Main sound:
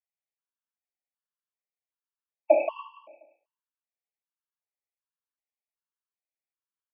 sneeze